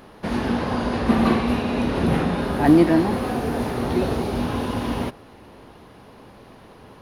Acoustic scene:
crowded indoor